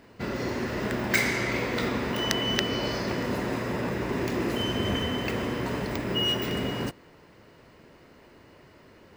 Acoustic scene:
subway station